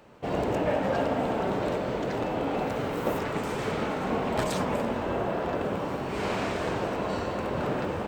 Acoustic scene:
crowded indoor